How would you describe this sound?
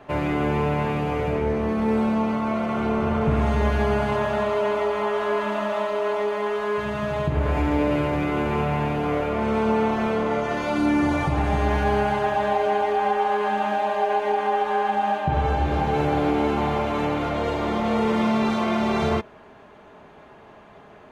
Orchestal music game
song composed by me for casual game "chile vs aliens"
composed "reason 5", Orchestal refill (Sonic refills)